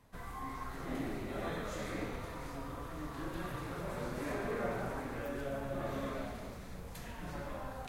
environment 1st floor
Environment noise of the first floor of the library. People talking and reverberation. Recorded with a tape recorder in the library / CRAI Pompeu Fabra University.
1st, campus-upf, environment, floor, library, UPF-CS14